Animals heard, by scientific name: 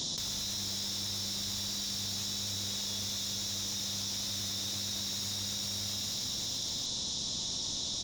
Psaltoda plaga